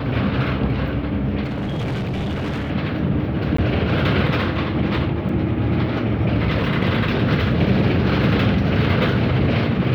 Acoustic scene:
bus